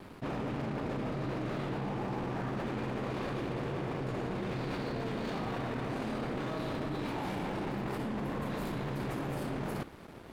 Trains Arriving and Departing (NYC Subway)
Trains arriving and departing. NYC Subway.
*If an MTA announcement is included in this recording, rights to use the announcement portion of this audio may need to be obtained from the MTA and clearance from the individual making the announcement.
nyc, station, subway, new-york, underground, field-recording, train, mta